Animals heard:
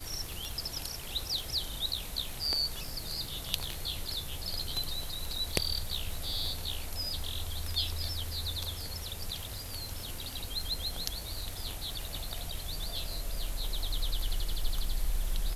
Eurasian Skylark